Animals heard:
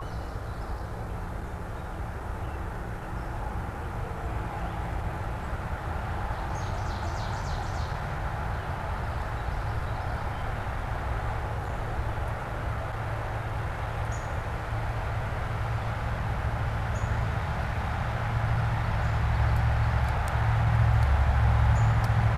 Ovenbird, unidentified bird